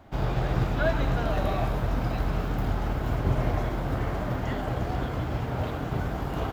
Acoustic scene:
residential area